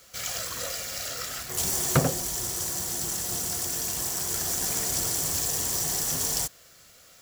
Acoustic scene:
kitchen